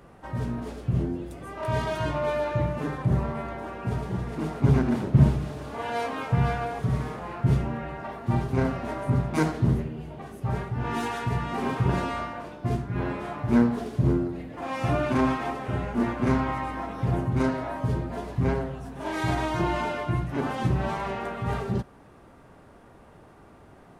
banda de pueblo. band of a town.
banda, fiesta, cohetes, party, band, town